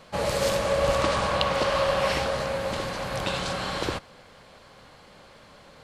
walkingcritter roadnoise
ambient, field-recording, road, walking